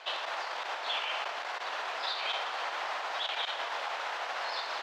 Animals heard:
Ovenbird, Red-eyed Vireo